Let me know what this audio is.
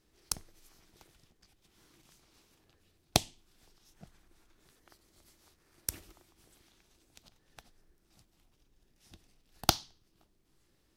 Snap-fasteners16
Here I tried to collect all the snap fasteners that I found at home. Most of them on jackets, one handbag with jangling balls and some snow pants.
botton, click, clothing-and-accessories, snap-fasteners